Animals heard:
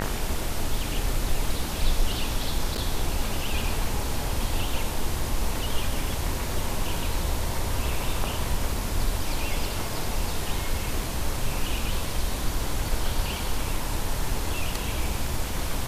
Ovenbird, Red-eyed Vireo